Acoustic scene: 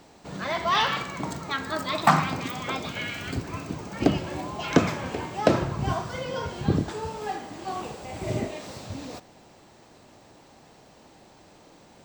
park